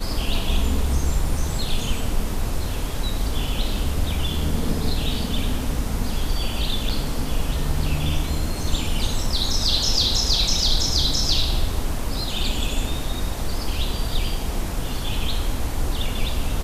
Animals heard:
Black-capped Chickadee, Black-throated Green Warbler, Blackburnian Warbler, Eastern Wood pewee, Ovenbird, Red-eyed Vireo